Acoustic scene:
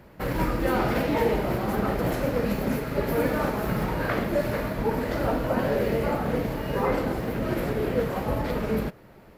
subway station